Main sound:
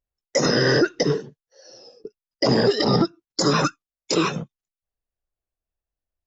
cough